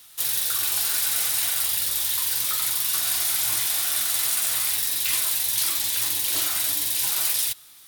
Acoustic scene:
restroom